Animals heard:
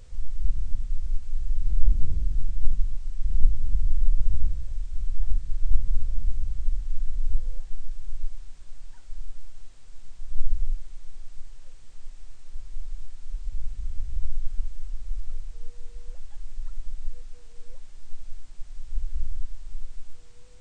Hawaiian Petrel